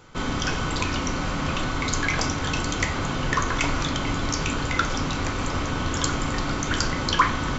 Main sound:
pump